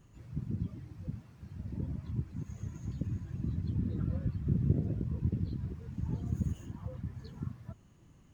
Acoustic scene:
park